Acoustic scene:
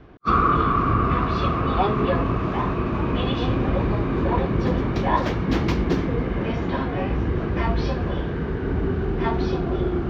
subway